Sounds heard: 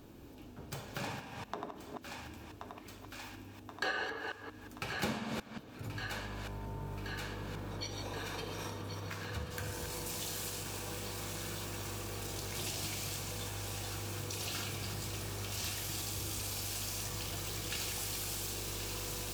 cutlery dishes, microwave, running water